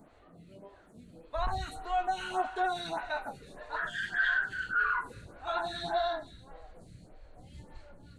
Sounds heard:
screaming, human voice